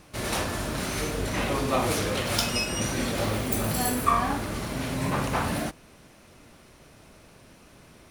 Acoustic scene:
restaurant